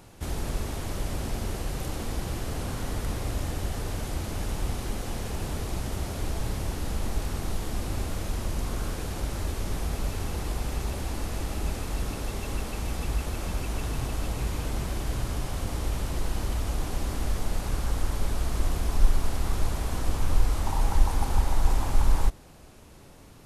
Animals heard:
Yellow-bellied Sapsucker